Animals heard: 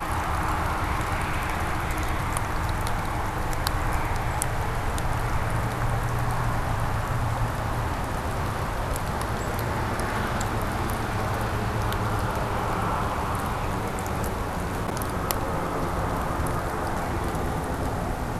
Black-capped Chickadee